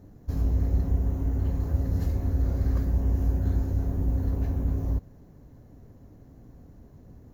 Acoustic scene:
bus